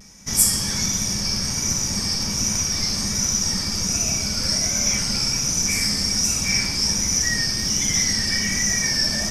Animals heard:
Black-faced Antthrush, Gray Antbird, Hauxwell's Thrush, Plain-winged Antshrike, Plumbeous Pigeon